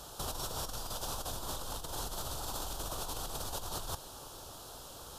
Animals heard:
Black-throated Green Warbler, Cedar Waxwing